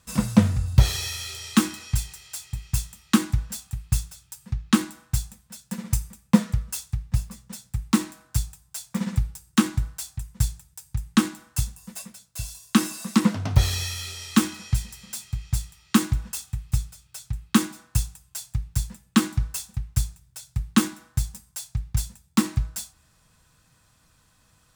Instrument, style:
drum kit, hiphop